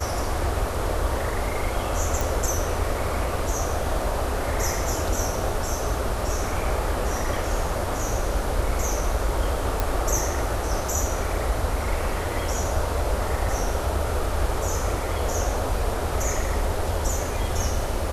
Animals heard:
Eastern Kingbird, Wood Thrush